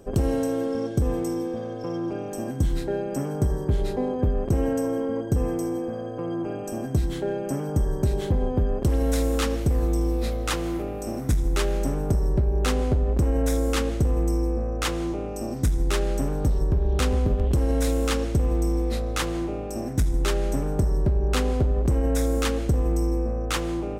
Stars and Fields prod by flames360
this is a beat i made with some melodies i found from here ! enjoy .
guitar, music, instrumental, melody, song